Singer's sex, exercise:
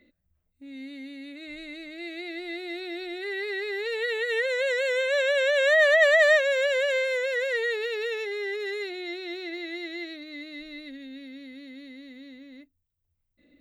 female, scales